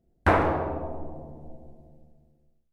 Single hit on a small barrel using a drum stick. Recorded with zoom H4.